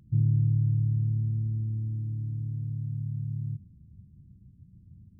Open A (5th) and D (4th) strings in a chord. Sounds like a D 5th chord when used with E 5th.